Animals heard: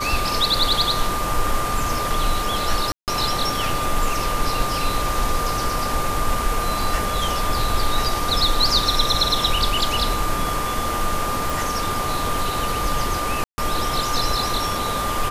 Fox Sparrow, MacGillivray's Warbler, Mountain Chickadee